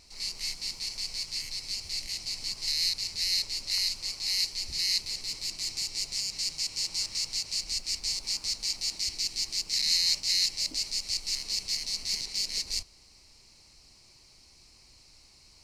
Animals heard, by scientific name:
Cicada orni